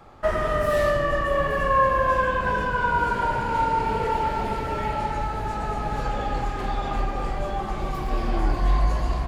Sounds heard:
motor vehicle (road), siren, vehicle, alarm